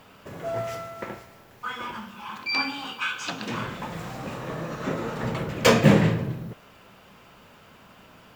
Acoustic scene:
elevator